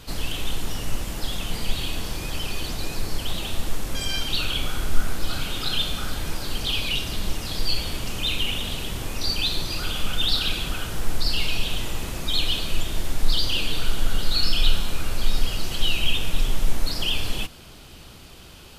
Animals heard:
American Crow, Blue Jay, Red-eyed Vireo